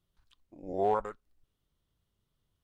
Frog Ribbit
A prototypical frog sound, created by modifying a human voice.